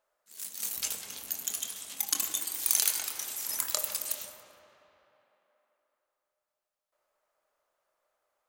Dropped, crushed egg shells. Processed with a little reverb and delay. Very low levels!